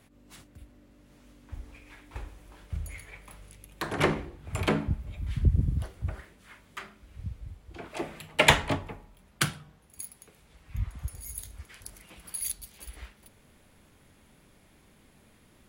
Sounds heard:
door open close, footsteps, keychain, light switch